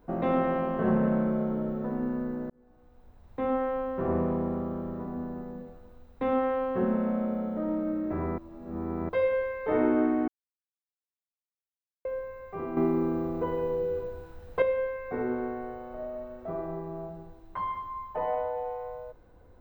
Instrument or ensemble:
solo piano